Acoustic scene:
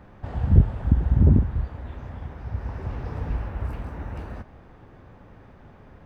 street